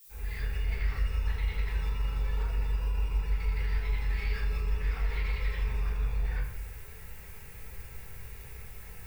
Screaming frogs (+background arrangement)
Original sound in the pack Ambiences. Added a dark and spectacular background music - 2 string instruments and aquaphone layers. Aquaphone's layers with gentle saturation. Frog's track with tape delay modulation effect. Evokes a quite scary scene.
Original sound recorded with Tascam DR 22WL, tripod, windscreen. Processed in DAW and with plugins.
pond, marsh, swamp, scary, frogs, atmosphere, field-recording, film, movie, croak, toads, frog, brno, music, theater, nature, ambience